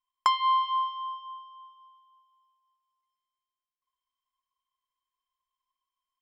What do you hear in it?
DX Harp-C5
The DX-Harp sound,made popular by Ray Lynch. Created with Dexed-VST and audacity
DX-Harp, DX-7-Harp, Harp, Dexed-Harp, FM-Harp, Electric-Harp